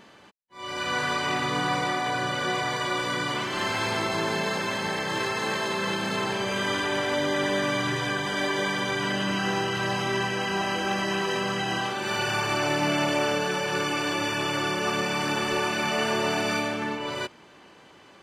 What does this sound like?
An emotional, dramatic burst of movie theme sound.
climax, music, movie, instrumental, orchestral, grand, chord-progression, emotive, ending, ambient, loop, strings, atmosphere, emotional, background, cinematic